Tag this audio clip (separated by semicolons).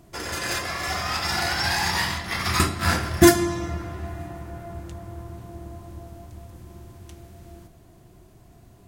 effect; industrial; horror; sound; fx; soundboard; piano; acoustic; sound-effect